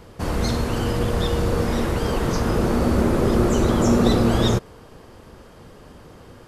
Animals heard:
Rufous-capped Warbler